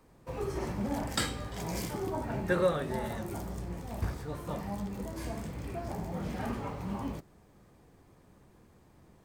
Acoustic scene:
restaurant